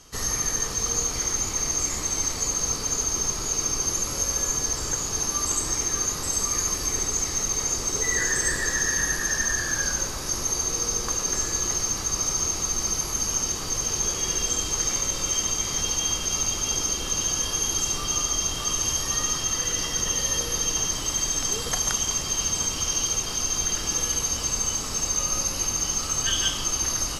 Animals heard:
Amazonian Motmot, Black-faced Antthrush, Blue-gray Saltator, Buff-throated Woodcreeper, Cinereous Tinamou, Gray-fronted Dove, Undulated Tinamou